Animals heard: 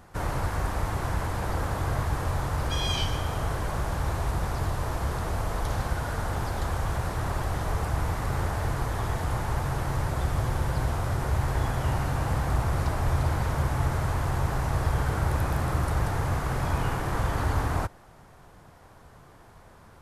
Blue Jay